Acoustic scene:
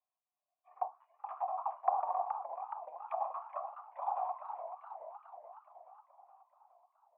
kitchen